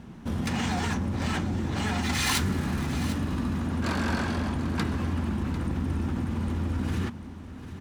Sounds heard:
truck, motor vehicle (road), vehicle